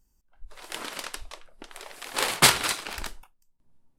Grocery Drop
crinkling of paper grocery bag then dropping groceries
paper, groceries, bag, grocery